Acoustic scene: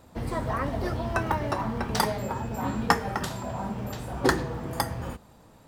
restaurant